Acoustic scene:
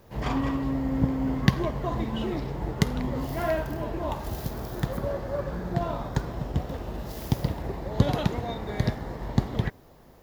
park